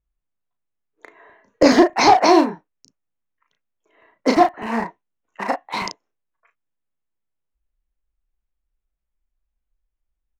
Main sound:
throat clearing